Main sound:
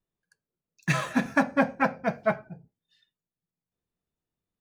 laughter